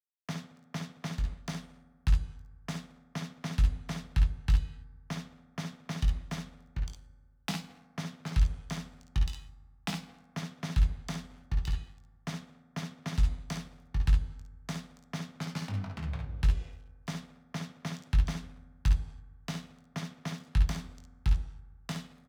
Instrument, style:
drum kit, rock